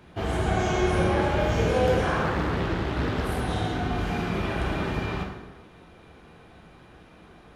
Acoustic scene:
subway station